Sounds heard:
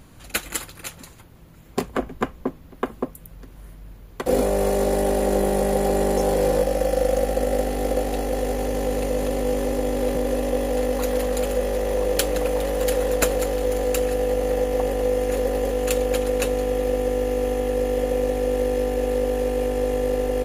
coffee machine, keyboard typing